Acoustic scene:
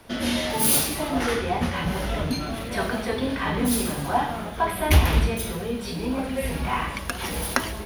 restaurant